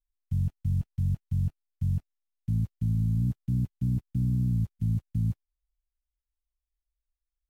bassline i made for jelly makes me happy